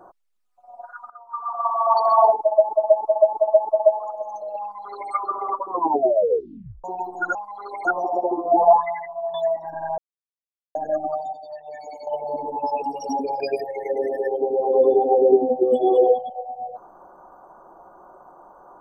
Void Ripples
effect, electric, gliding, guitar, outer, sci-fi, sea, space, special, stretch, under